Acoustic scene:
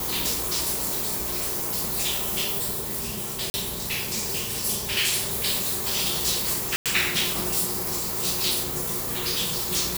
restroom